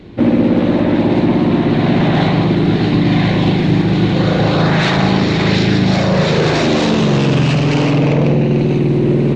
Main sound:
airplane